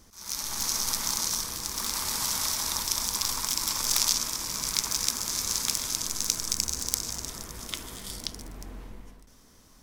Flowing sand being poured from one container into another.